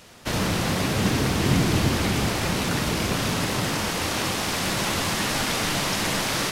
thunderstorm and rain
Cologne, Germany, June 1997, Dat.
ambient, nature, water